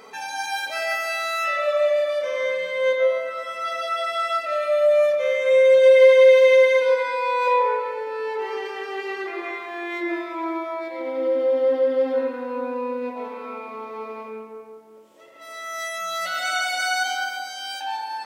The same piece, but added some concert hall reverb.
This can be perfect to use for a sad and funeral scene for a movie or a podcast story.